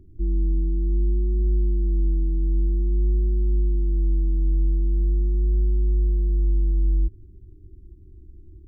Long stereo sine wave intended as a bell pad created with Cool Edit. File name indicates pitch/octave.
pad, synth